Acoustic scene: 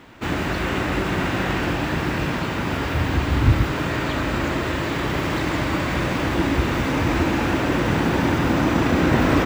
residential area